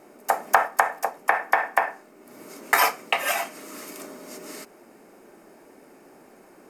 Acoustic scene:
kitchen